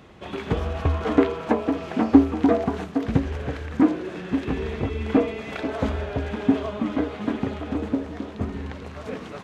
palm sunday procession 19.03.2016 św. wojciech in Poznań
19.03.2016: the Plam Sunday Procession recorded on the Saturday evening (around 9.00 p.m.) in front of the Saint Wojciech Church in the center of Poznań (Św. Wojciech street). Recorder Marantz PMD661MK II + shure vp88 (no processing).